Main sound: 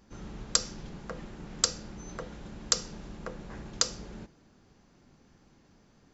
valve